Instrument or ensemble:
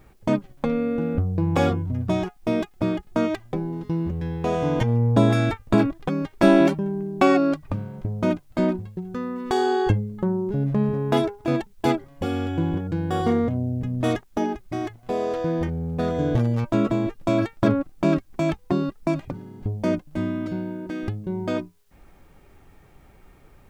acoustic guitar